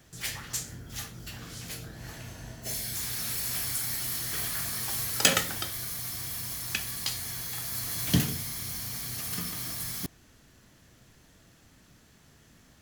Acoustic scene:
restroom